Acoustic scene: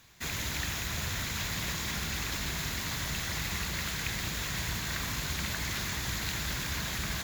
park